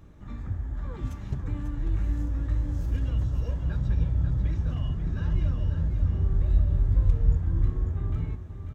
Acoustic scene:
car